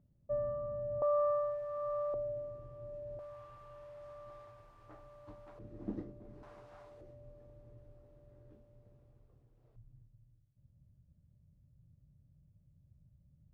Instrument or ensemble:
grand piano